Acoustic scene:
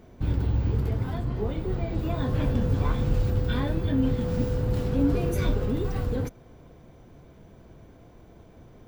bus